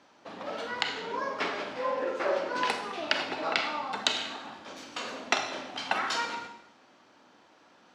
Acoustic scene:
crowded indoor